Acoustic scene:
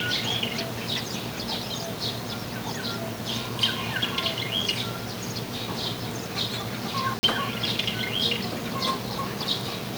park